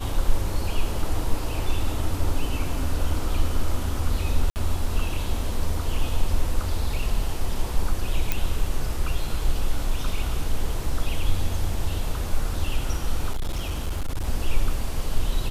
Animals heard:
Red-eyed Vireo